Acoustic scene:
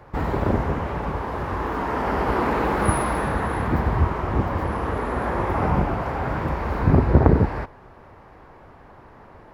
street